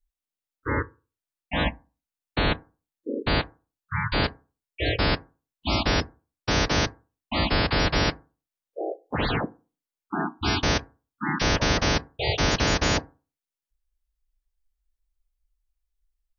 Sequences loops and melodic elements made with image synth. Based on Mayan number symbols.
loop, sequence, sound, space